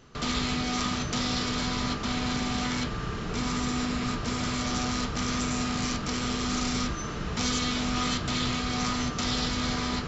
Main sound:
slide rail